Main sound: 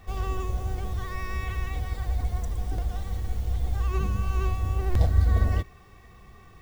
mosquito